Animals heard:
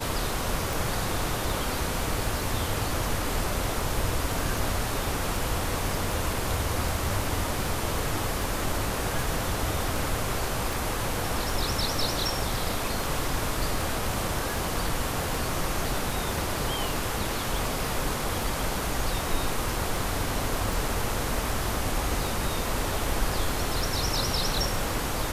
MacGillivray's Warbler, Mountain Chickadee